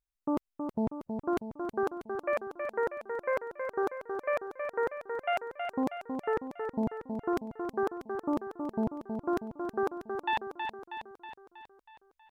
SB Pitches v1
Sound sketch using Markov process to generate a minimal sound scape using 10 sine wave tones at frequencies from the c-minor scale. Slowly and glitchy sounding.
algorithmic, arpeggio, sine, slow, random, csound, click, markov